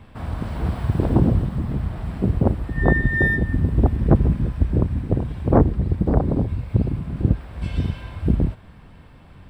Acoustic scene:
street